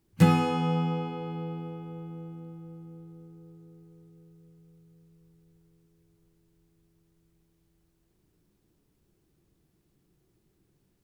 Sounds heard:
acoustic guitar, strum, guitar, plucked string instrument, musical instrument, music